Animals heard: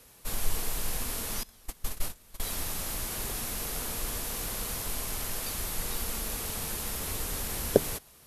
Hawaii Amakihi